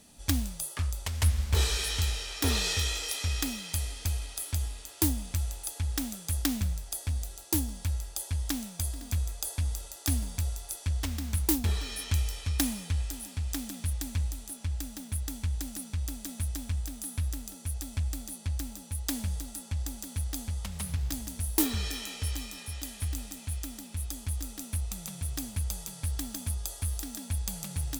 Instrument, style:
drum kit, latin